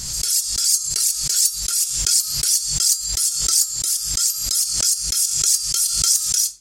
Knife Sharpening2
LM49990, EM172, vegetables, Primo, chef